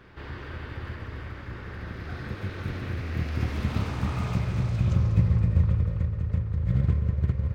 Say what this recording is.
Henkilöauto, tulo asfaltilla / A car approaching, stopping, exhaust, shutting down, Saab 96, a 1966 model
Saab 96, vm 1966. Lähestyy asfaltilla, pysähtyy kohdalle, hetki tyhjäkäyntiä, pakoputki, moottori sammuu. (Saab 96, 2-tahti, 45 hv, 850 cm3).
Paikka/Place: Suomi / Finland / Järvenpää
Aika/Date: 17.10.1995
Autot, Finland, Field-Recording, Finnish-Broadcasting-Company, Yleisradio, Tehosteet, Autoilu, Auto, Yle, Soundfx, Cars, Motoring, Suomi